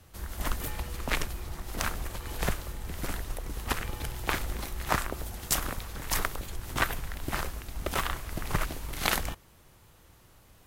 walking on gravel and dry land. cars passing and church bell on the background. Recorded with Minidisc, stereo electret microphone and cheap portable preamp.
competition, gravel, steps